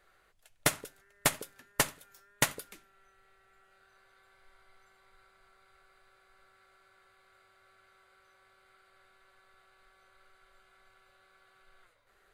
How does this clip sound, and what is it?
industrial nailgun 4shots fast extendedmotor
nail gun shooting 4 quick shots into open space, with motor left to idle.
click, gun, motor, nail, shooting, shot